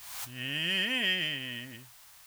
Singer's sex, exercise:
male, arpeggios